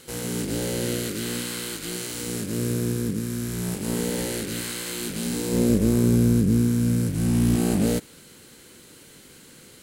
ORAL BRASS
Toothbrush Oral B
Open, Rec, House, Loop, Bass, Multisample, Sample, Trash, Field, Off-Shot-Records, Home